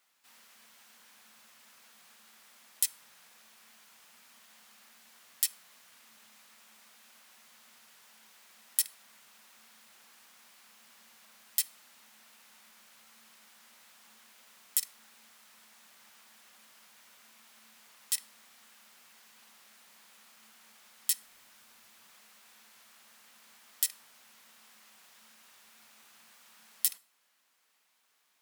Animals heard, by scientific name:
Leptophyes punctatissima